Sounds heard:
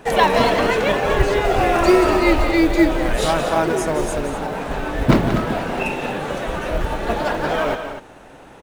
crowd, fireworks, human group actions, explosion